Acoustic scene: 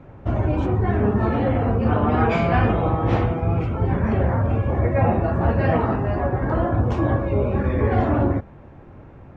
cafe